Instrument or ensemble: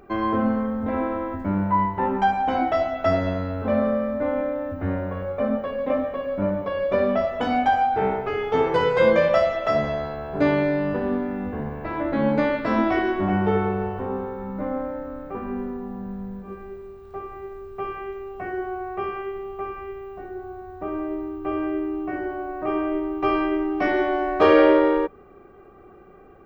solo piano